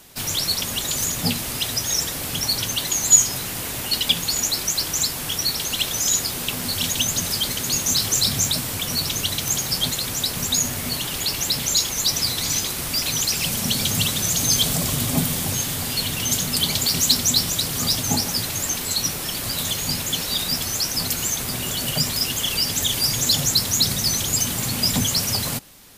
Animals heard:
Mariqua Sunbird